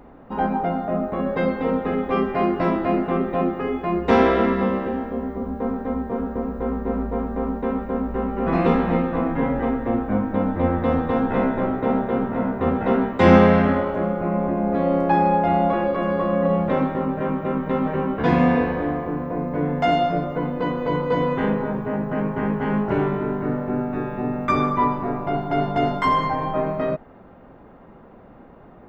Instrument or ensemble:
solo piano